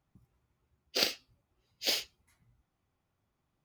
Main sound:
sniff